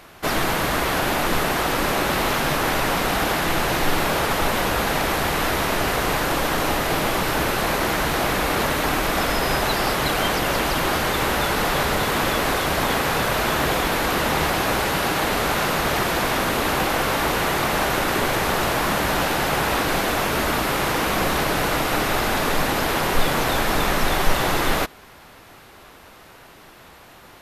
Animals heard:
American Pipit, White-crowned Sparrow